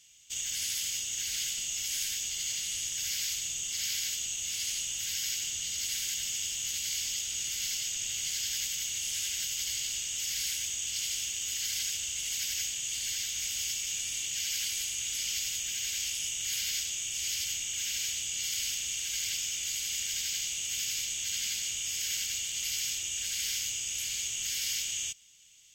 Forest at Night Ambience
A Tascam DR-40X was used. Enjoy!